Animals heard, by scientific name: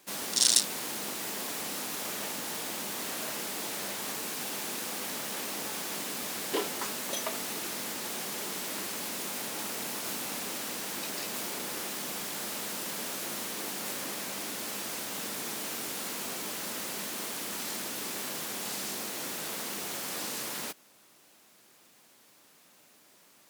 Chorthippus mollis